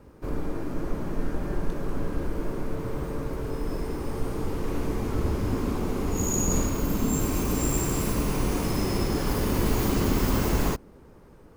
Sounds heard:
train, rail transport, vehicle